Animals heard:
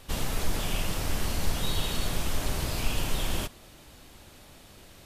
Ovenbird, Red-eyed Vireo